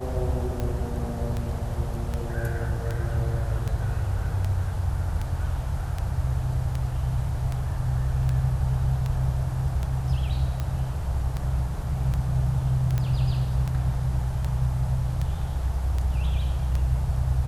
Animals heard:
American Crow, Red-eyed Vireo